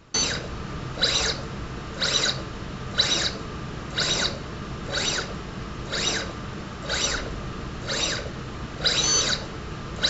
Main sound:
slide rail